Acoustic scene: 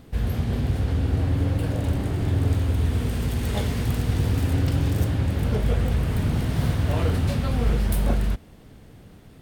bus